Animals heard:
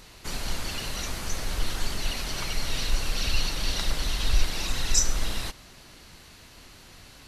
Orange-fronted Parakeet, Rufous-capped Warbler